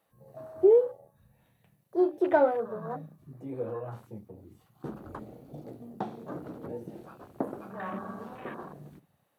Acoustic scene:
elevator